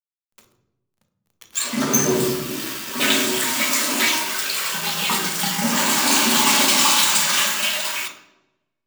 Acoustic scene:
restroom